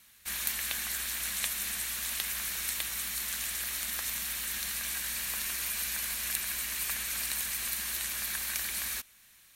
frying food on a stove top skillet